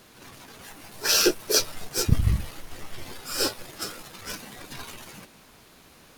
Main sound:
sniff